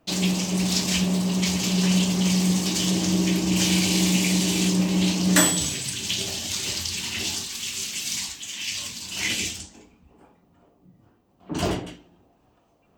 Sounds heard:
microwave, running water